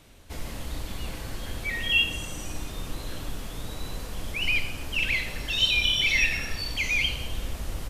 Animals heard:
American Robin, Black-throated Green Warbler, Eastern Wood pewee, Wood Thrush